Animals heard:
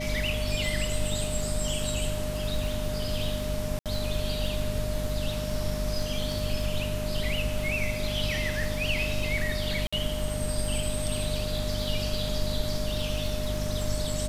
Black-and-white Warbler, Black-throated Green Warbler, Ovenbird, Red-eyed Vireo, Rose-breasted Grosbeak, Unknown